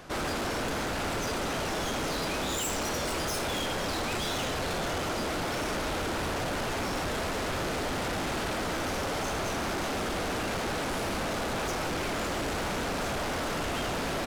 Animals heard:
Rufous-breasted Wren